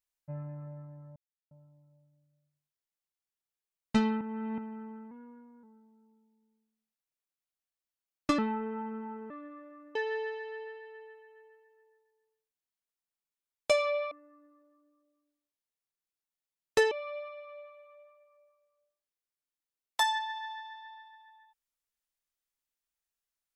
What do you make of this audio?
The Electric Harp was made popular in the late seventies by a swiss musician named
Andreas Vollenweider. The Harp,he is playing,is unique and was built by him and his father. I tried to create this unique sound with my Waldorf Blofeld . And I sampled it with Roland Fantom,using Chorus and Pan.
Harp, Plucked